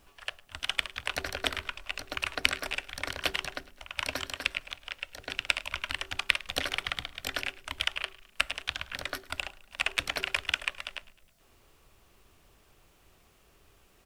Mechanical keyboard typing
G413 typing sounds. Not particularly noisy. Pretty generic typing sound for universal purposes.
Lately everyone's been hyped over deep thoccs, but I find those pretty unusable for SFX in videos etc., cuz they're just not the typical typing sound.